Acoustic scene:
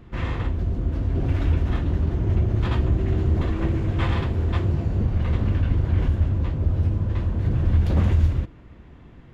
bus